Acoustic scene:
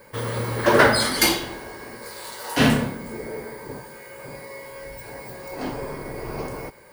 elevator